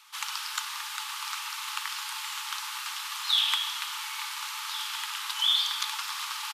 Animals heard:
Blue-headed Vireo